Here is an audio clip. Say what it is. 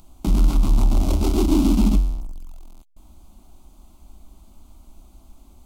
Game (of life) Over!
tone, sinister, death, ambient, rumble, game, retro, effect, atmosphere, weird, drone, terror, died, low, gaming, videogame, creepy, noise, deep, bass, 8bit, sub, ambiance, distortion, scary, spooky, dark, die, horror, distort